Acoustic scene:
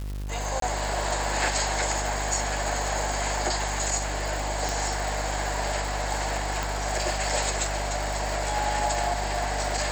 bus